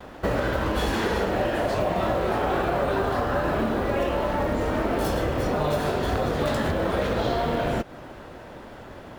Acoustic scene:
crowded indoor